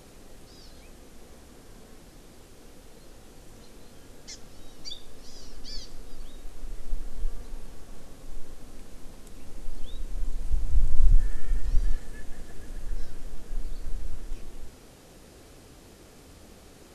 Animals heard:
Erckel's Francolin, Hawaii Amakihi